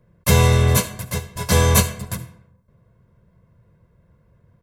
Rhythmguitar Emaj P109
Pure rhythmguitar acid-loop at 120 BPM
acid, 120-bpm, rhythm, loop, guitar, rhythmguitar